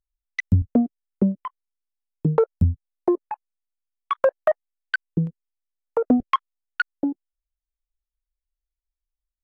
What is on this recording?
tom loop w/random pitch modulation
synthetic, percussion